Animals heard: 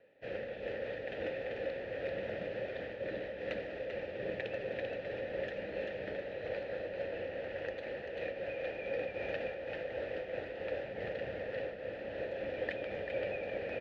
Eastern Wood-Pewee, Tufted Titmouse